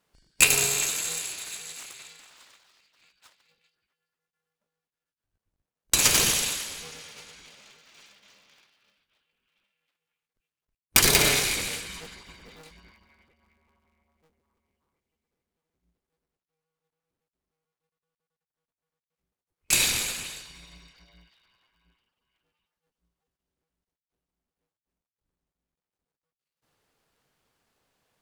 20180408 Oven rack
bell-like, clang, experiment, experimental-percussion, hit, kitchen-items, metal, metallic, onesounperday2018, oven, steel, ting